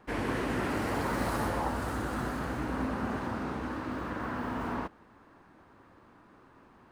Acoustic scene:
residential area